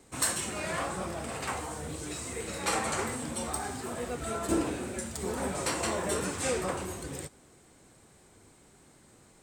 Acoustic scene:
restaurant